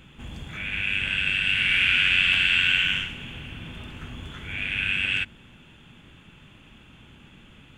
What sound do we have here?
Frogs Nettle Sample
field-recording, nature, wet